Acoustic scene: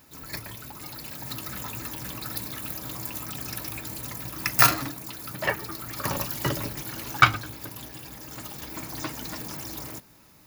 kitchen